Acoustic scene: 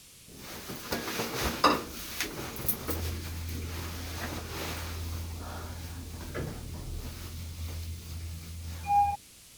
elevator